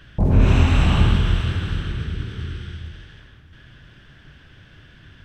Created entirely in cool edit in response to friendly dragon post using my voice a cat and some processing.
dragon, processed